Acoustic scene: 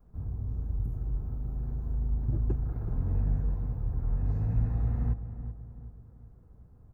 car